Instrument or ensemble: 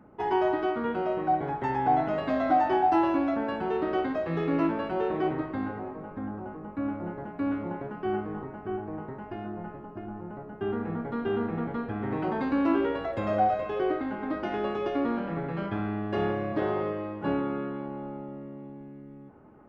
solo piano